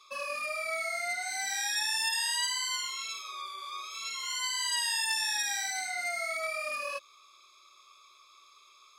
Mangled sounds from Phone sample pack edited with cool edit and or voyetra record producer and advanced audio editor. Gliding pitch shift. Channels independently stretched and reversed. Added flanger.
processed, voice